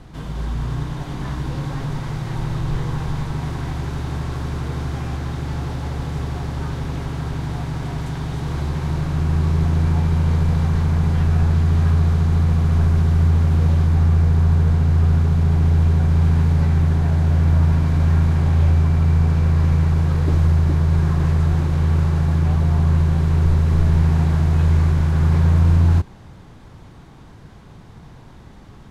Thailand passenger commuter train open air on board thai chatter walla start stop travelling various, facing door for balanced track movement and loud engine10
Thailand passenger commuter train open air on board thai chatter walla start stop travelling various, facing door for balanced track movement and loud engine
chatter, passenger, walla, commuter, field-recording, onboard, Thailand, open-air, train